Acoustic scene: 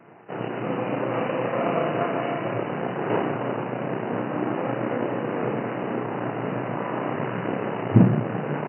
subway station